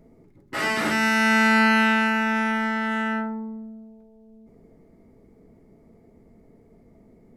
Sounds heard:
bowed string instrument, musical instrument, music